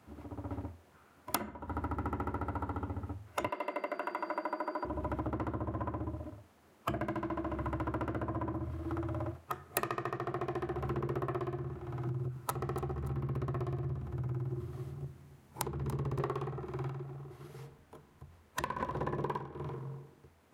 Metal straightedge (trembling - vibrating)
Trembling / vibrating sound of a metal straightedge. Recorded with a Zoom H1.
Ruler, ZoomH1, Straightedge, Metal, Vibrating, Trembling